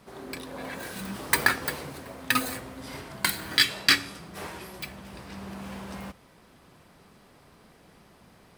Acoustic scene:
restaurant